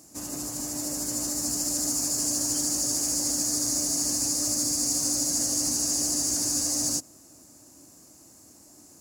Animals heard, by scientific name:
Neotibicen linnei